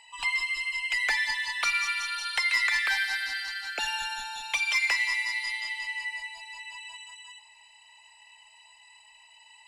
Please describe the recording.
Micron Sounds Pack
Acid Like Bass
Random Synthy Sounds . .and Chords
and Some Rhythms made on the Micron.
I'm Sorry. theres no better describtion. Im tired
acid, alesis, ambient, base, bass, beats, chords, electro, glitch, idm, kat, leftfield, micron, synth